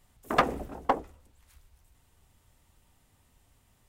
Upsetting a large pile of two-by-fours. The result being this wonderful sound.
planks, bang, fall, wood, clatter